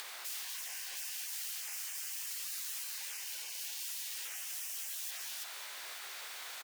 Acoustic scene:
park